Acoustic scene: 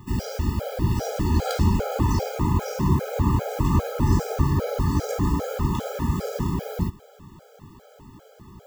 residential area